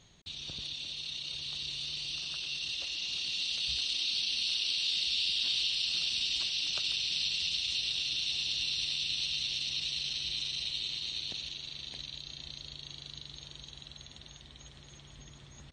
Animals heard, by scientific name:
Henicopsaltria eydouxii